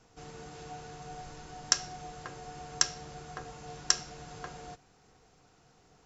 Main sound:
valve